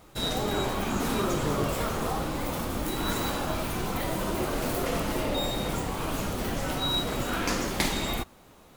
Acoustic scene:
subway station